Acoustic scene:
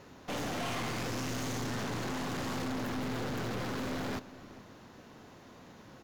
subway station